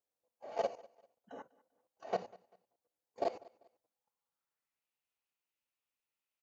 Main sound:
sniff